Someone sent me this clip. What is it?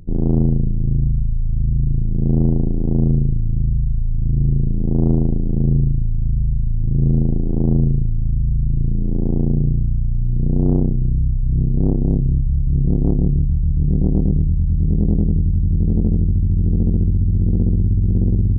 Recreation of bass drone effect from the movie ´Raiders Of The Lost Ark´. This is the rising version (pitch and lfo going up).
Request was "cyclical deep bass sound that the ark emits when its opened".